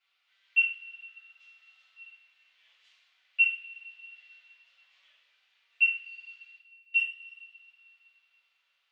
Market scanner beep
Recorded this with Zoom h6 + NTG3. Did some postproduction (just EQ) because of the noisy environment. First 4 beeps contain reverb information, last 4 beeps are isolated (dry).
beep, hypermarket, market, scanner, store, supermarket